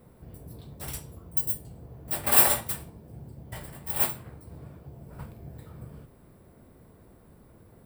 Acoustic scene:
kitchen